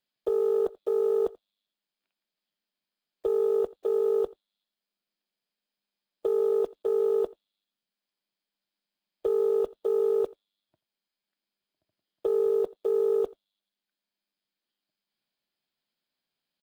A UK phone tone 6 times.
dial, twice, uk-phone